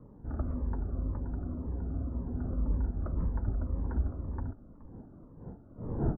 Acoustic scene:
car